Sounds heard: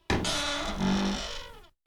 cupboard open or close, door, domestic sounds and home sounds